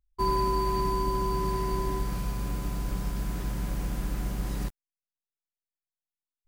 Heatsink Large - 08 - Audio - Audio 08
Various samples of a large and small heatsink being hit. Some computer noise and appended silences (due to a batch export).